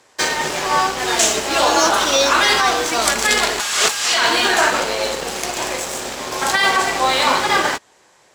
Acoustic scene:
cafe